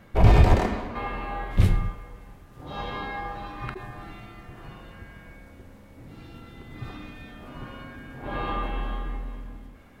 ChurchNoise BellInsideandOutofChurch Mono 16bit
Transitioning of bell ringing outside and inside church
bit, 16